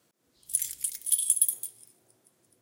Keys Handling 1
The enjoyable and satisfying clinking symphony of handling keys on a ring
scrape, soundeffects, jingling, foley, sfx, keyfumble, drop, clink, keylock, key